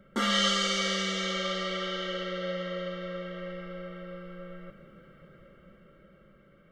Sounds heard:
gong, percussion, musical instrument, music